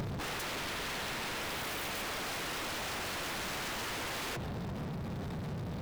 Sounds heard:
microwave